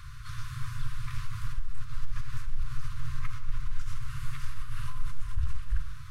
Walking Water
footstep, puddle, walk, water